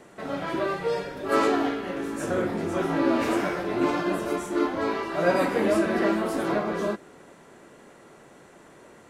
Prague, Staro Mesto, City Center part.8 - Country roads, bar Svejk
Old guy playing "Country roads" in bar Svejk/Schweik in city center of Prague, Czech Republic on 21th of December 2013. Recorded with Zoom H-1.
accordeon, ambience, ambient, atmosphere, bar, city, country, crowd, field-recording, live, music, people, prag, prague, praha, restourant, roads, schweik, svejk